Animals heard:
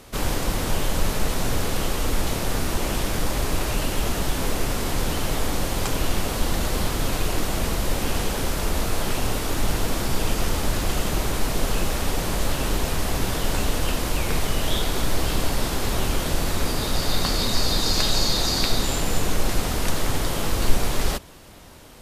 Black-capped Chickadee, Ovenbird, Scarlet Tanager